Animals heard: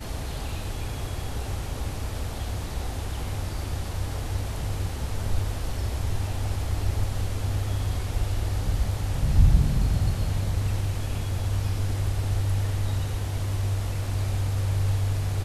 Song Sparrow